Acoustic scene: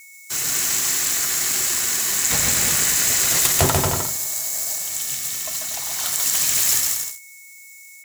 kitchen